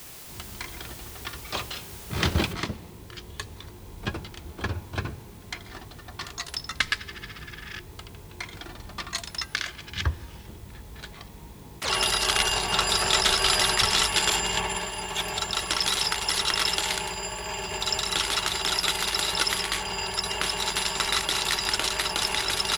Linnanmäen peliautomaatti 1970-luvulta. Yksikätinen rosvo (Aristocrat Olympia). Mekaaninen peli. Kolikoita raha-aukkoon, vetoja kahvasta. Lopussa iso voitto, kilinää, ja kolikot putoavat kaukaloon.
Paikka/Place: Suomi / Finland / Helsinki, Linnanmäki
Aika/Date: 21.04.1975
Finnish-Broadcasting-Company, Uhkapeli, Suomi, Game, Lever-pull, Yle, Rahapeli, Coin, Gamble, Soundfx, Laite, Raha, Field-Recording, Tehosteet, Kolikot, Device, Automaatti, Laitteet, One-armed-bandit, Yleisradio, Pelaaminen, Gambling, Raha-automaatti, Machine, Money, Arcade-game, Slot-Machine, Peli, Jackpot, Finland